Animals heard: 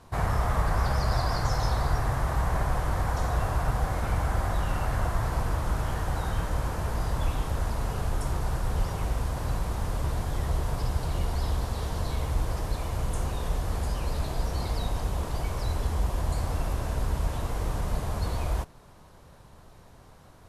Gray Catbird, Yellow Warbler